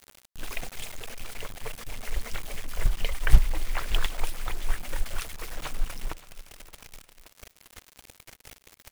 Shaking Water
Water in a bottle being shaken around.
bottle, bottled-water, shake, shaking, splash, water